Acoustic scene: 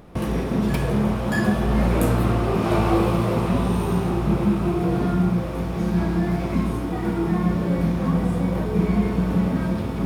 cafe